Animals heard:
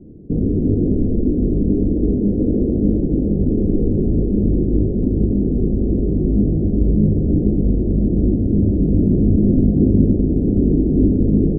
Downy Woodpecker